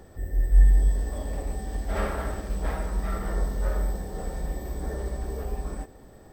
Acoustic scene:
elevator